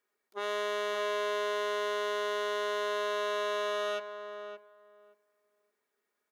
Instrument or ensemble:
accordion